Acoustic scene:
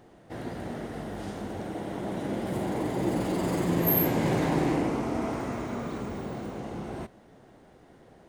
street